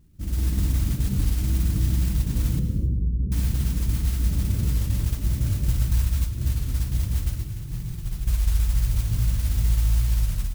deep notes created with a osc, shaped with the "aetereal" and "alienspace weaver" vst's
effects: echo, reverb